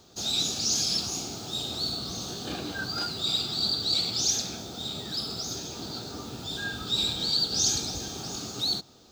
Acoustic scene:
park